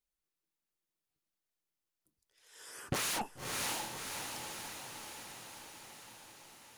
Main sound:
sneeze